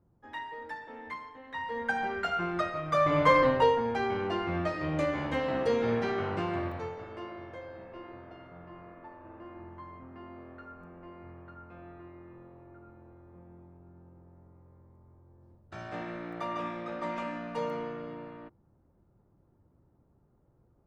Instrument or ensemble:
solo piano